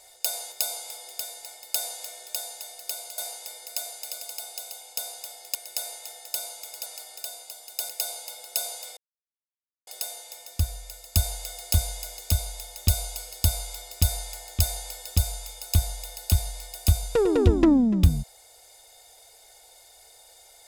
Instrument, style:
drum kit, jazz